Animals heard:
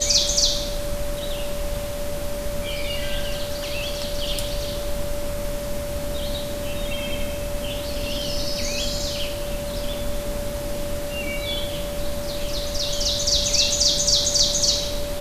Chestnut-sided Warbler, Ovenbird, Red-eyed Vireo, Scarlet Tanager, Wood Thrush